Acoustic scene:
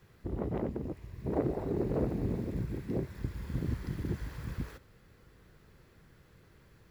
park